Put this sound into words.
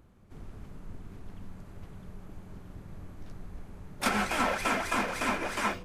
Citroen Xantia 2.0 HDI Startversuche
Try to start my 2.0 HDI Citroen Xantia. Battery is emty.
start, car, diesel, battery, Citroen, emty